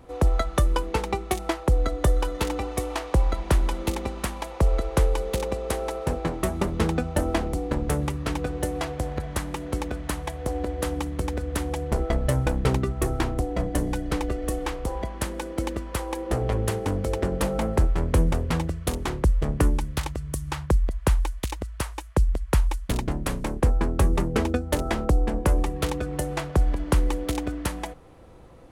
ABOUT THIS RELEASE:
This track contains a wonderful combination of pop and chipmusic, as well as a catchy melody and an optimistic attitude. The music has a strong tempo and is great for uplifting endeavors such as pushing forward, powering up, and expending all of one’s energy.
Thank you for listening.
USAGE RIGHTS AND LIMITATIONS:
This work's author MUST be properly credited as follows:
Snabba Ladda, Snappy beat, Cheerful feeling!
ABOUT THE ARTIST:
Creatively influenced by the likes of Vangelis, Jean Michel Jarre, KOTO, Laserdance, and Røyksopp, Tangerine Dream and Kraftwerk to name a few.
Thank you for your cooperation.
Take care and enjoy this composition!